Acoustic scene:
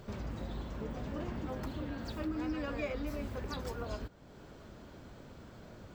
park